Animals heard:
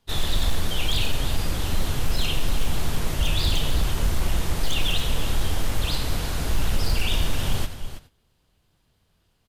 Hairy Woodpecker, Red-eyed Vireo